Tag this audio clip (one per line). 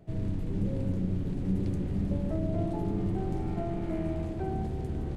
ambiance
atmospheric
cello
dark
dark-theme
emotional
rain
soundtrack
strings
violin
war
world-war